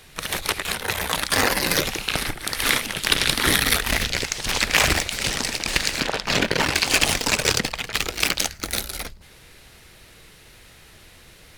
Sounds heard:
tearing